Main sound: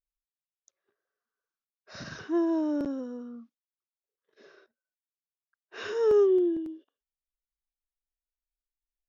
sigh